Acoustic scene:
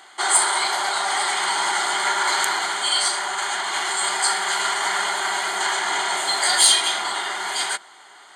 subway